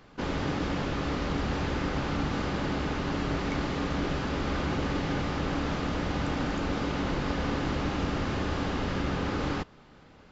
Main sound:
pump